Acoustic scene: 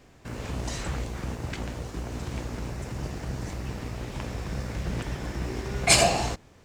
residential area